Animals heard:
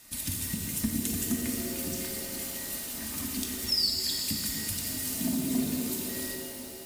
Mocking Cliff-Chat